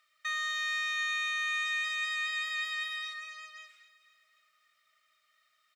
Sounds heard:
wind instrument and woodwind instrument, musical instrument, music